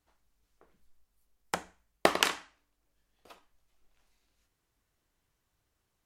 wooden box with hinge shake
Shaking and swiping a wooden box
box, build, clear, de, design, element, focusrite, forte, frenquency, high, hinge, low, make, nt1-a, organic, percussive, quality, r, recording, shake, sound, trepidation, versatile, wood, wooden